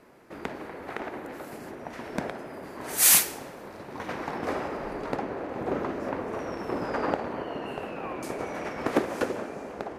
Happy New Year!
Midnight recording from the streets of Neukölln, Berlin, on New Years Day 2009. In Germany, this is the one day of the year when members of the general public are allowed to set off fireworks. Echoes of bombs and fusillades ring out across the city, while clouds of smoke tumble menacingly through the streets. Close by, a peaceful child sets off sparklers, and is astonished by the display. In the morning, the streets are littered with their remnants -- charred bits of paper, streaks of red ash.
Recorded with an Edirol R-09.
From a contemporaneous news report:
"Clashes in three German cities marred New Year celebrations, with police facing their toughest challenge from a crowd of mostly young revellers in the capital Berlin in the small hours of yesterday.
One small breakaway group from that crowd, which numbered 1,000 at the peak, tried to fire a skyrocket inside a police station and invade it, police spokesman Frank Millert said.